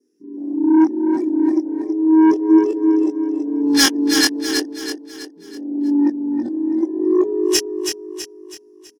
Made by playing a funky little coconut instrument I purchased off a beach vendor in the Philippines and then reversing in Audacity.